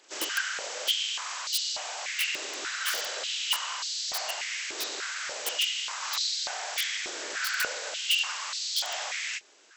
The drops aquaticophone(acuaticófono de gotas) is one of the aquaticophones collection, formed by 8 devices that use real water to run and sound.
water, acuaticofonos, Physics-chemistry-mathematics, campus-gutenberg, water-sounds